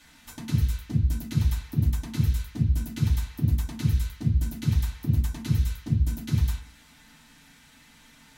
I decided to give you people a trance loop from one of my originals I'm currently making. Drums from a pack of percussion samples an online friend gave me, and put together and isolated in FL Studio 8.0.0